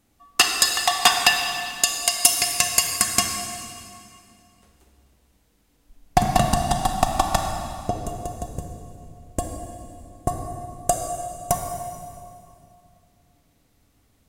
MR Pan and Pots
Several hits on pans and pots with spoons, fingers, hand, head and on each other.
Nice for percussions.
kitchen, pan, pot, spoon